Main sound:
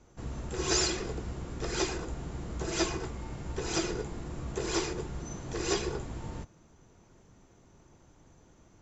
slide rail